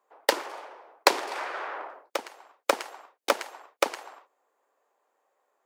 Shotgun Slight Mountain Reverb
Recording of a model-T shotgun with layers for impact. Compression applied in post.